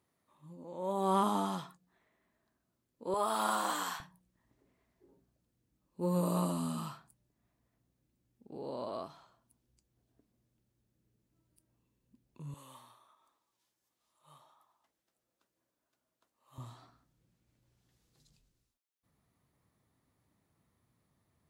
Murmurs Of Astonishment Crowd